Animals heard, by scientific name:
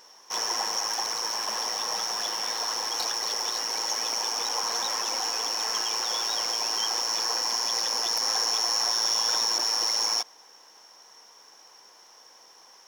Pteronemobius lineolatus